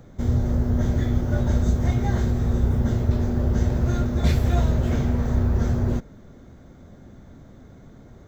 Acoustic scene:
bus